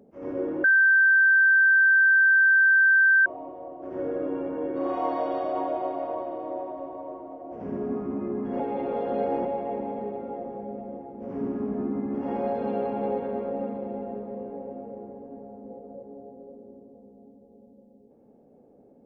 Ice Giant Sneezing Fit
A luscious pad/atmosphere perfect for use in soundtrack/scoring, chillwave, liquid funk, dnb, house/progressive, breakbeats, trance, rnb, indie, synthpop, electro, ambient, IDM, downtempo etc.
long, melodic, progressive, evolving, wide, pad, 130-bpm, luscious, effects, dreamy, liquid, soundscape, expansive, house, ambience, morphing, atmosphere, reverb, 130